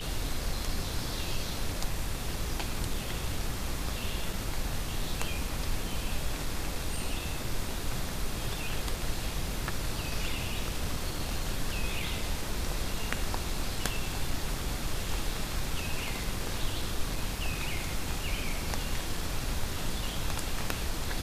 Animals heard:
American Robin, Black-throated Green Warbler, Ovenbird, Red-eyed Vireo